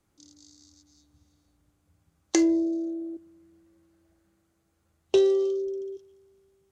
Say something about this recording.
thumb piano scale. pentatonic with metal buzzers.
pentatonic, mbira, african, metal, instrument, kalimba, thumb-piano, tribal